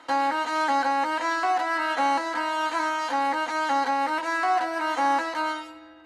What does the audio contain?
Sarangi is a traditional instrument held upright and bowed across. Ambient/Sympathetic Stings to give a natural reverb.
From the Dhol Foundation Archive - Enjoy
Bow, Bowed, Indian, Sarangi, Skin, String, Tuned, Violin